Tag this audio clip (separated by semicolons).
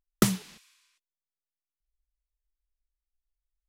sample; bass-drum; drum